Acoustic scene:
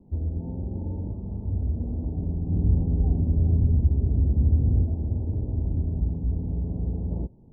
car